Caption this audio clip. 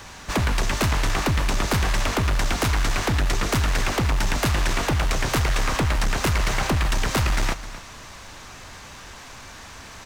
best trance by kris klavenes
did this on keyboard and did the rast on Ableton :)
kris-klavenes, trance, dance, loop, club-rave